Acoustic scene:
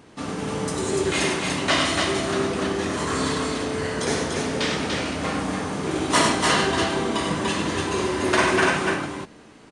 restaurant